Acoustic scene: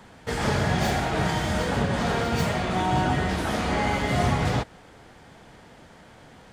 restaurant